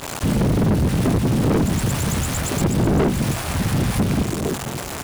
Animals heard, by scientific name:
Pholidoptera aptera